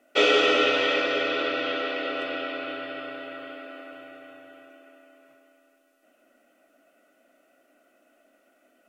KZildjianIstanbul20Ride2220GramsSkibaModifiedWash
Sampled from a 20 inch K. Zildjian Istanbul ride from the 1950s, and subsequently modified by master cymbal smith Mike Skiba for a final weight of 2220 grams. Recorded with stereo PM mics.This is a tap on the bow of the cymbal using the shank of the stick to produce wash or sustain, and can be layered with the "bow" sample to produce hits of varying strengths or velocities.
vintage, istanbul, cymbal, drums, skiba, zildjian, percussion, ride